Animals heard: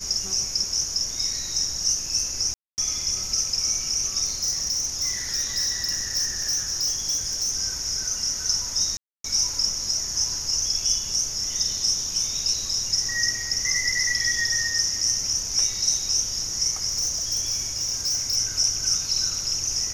Amazonian Barred-Woodcreeper, Black-faced Antthrush, Collared Trogon, Hauxwell's Thrush, Piratic Flycatcher, Pygmy Antwren, Thrush-like Wren, Undulated Tinamou, Yellow-margined Flycatcher, unidentified bird